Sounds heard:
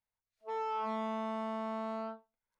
wind instrument and woodwind instrument, musical instrument, music